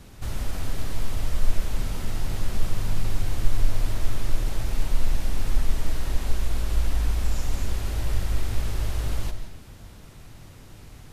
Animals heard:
American Robin